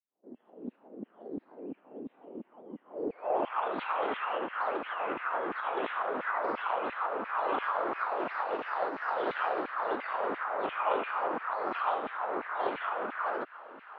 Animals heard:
Black-throated Blue Warbler, Ovenbird, Red-breasted Nuthatch, Red-eyed Vireo, Rose-breasted Grosbeak